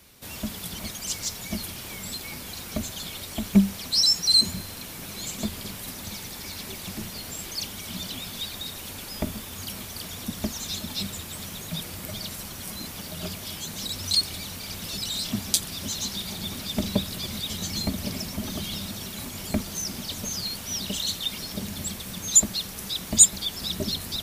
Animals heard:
Meyer's Parrot, Scarlet-chested Sunbird